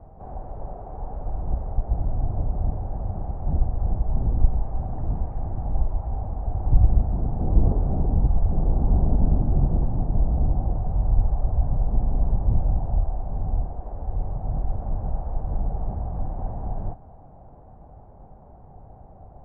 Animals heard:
White-crowned Sparrow